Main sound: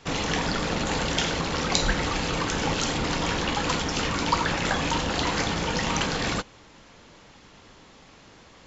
pump